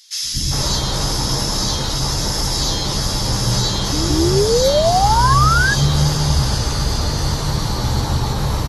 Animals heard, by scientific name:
Neotibicen pruinosus